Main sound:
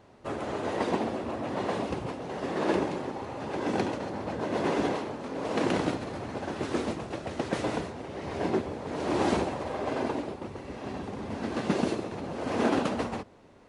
train